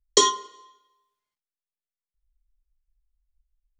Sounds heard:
cowbell, bell